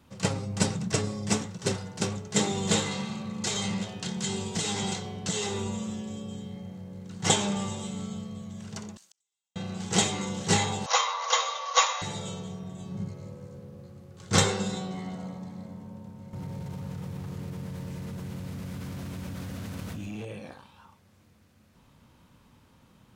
Fooling around on a horribly out of tune guitar. Recorded on a cheap microphone.
acoustic, awful, guitar, out-of-tune